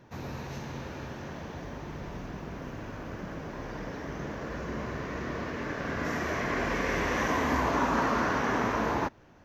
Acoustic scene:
street